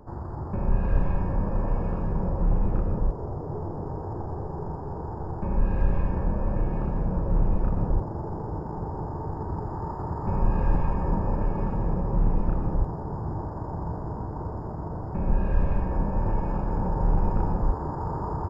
DABEL Jérémy 2016 2017 submarine
A submarine in the depths of the ocean.
I used the record of a metallic sound where someone beats a metallic radiator constantly. I applied the Paulstrech effect, I high pitched it and I added some reverb to imitate the clunking sound of the ocean’s depths. I used also the sound of one beat on a metallic surface, I applied on it the Wahwah effect, the Paulstrech effect, I added some reverb and high pitched it too. I duplicated it to make it repeat at some constant times in case to reproduced a submarine’s sonar like sound.
• Typologie (Cf. Pierre Schaeffer) : continu complexe (X) avec des impulsions complexes (X’)
• Morphologie (Cf. Pierre Schaeffer) :
1. Masse : son cannelés
2. Timbre harmonique : strident
3. Grain : rugueux
4. Allure : sans vibrato
5. Dynamique : douce
6. Profil mélodique : serpentine
7. Profil de masse : site, différentes variations